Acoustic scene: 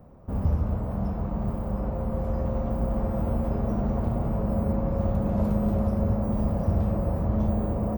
bus